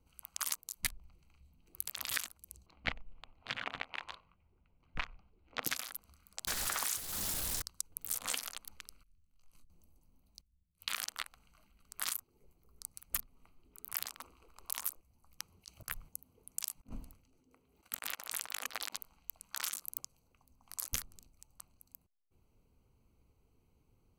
Ripping slimy squelching flesh(comp,lmtr,dns,Eq,lmtr)
This sound can be useful for sounding the effects associated with such non-humane acts as tearing flesh and actions like this. In fact, here you only hear the sounds of digging in a plate with mushrooms boiled for grinding in a meat grinder. The mushrooms were freshly picked. Yummy. Thus, not a single living thing was harmed during this recording. My stomach too.)))If it does not bother you, share links to your work where this sound was used.
arm, cinematic, crack, crunch, effects, film, flesh, gore, leg, movie, neck, sfx, slime, squish, suspense, tear